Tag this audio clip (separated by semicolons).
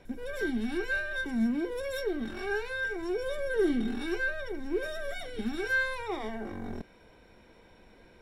bowl; glass; crystal